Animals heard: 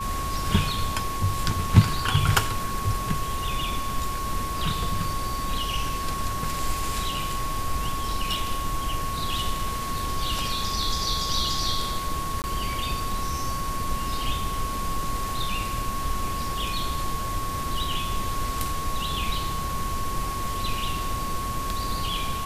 Black-throated Green Warbler, Ovenbird, Red-eyed Vireo